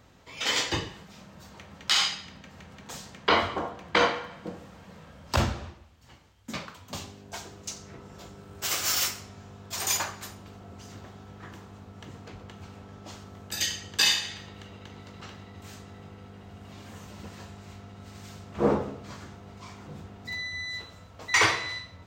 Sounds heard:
cutlery dishes, microwave